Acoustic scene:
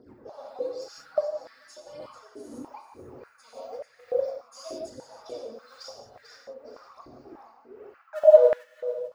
car